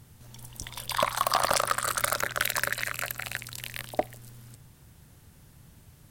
Tea being poured into a mug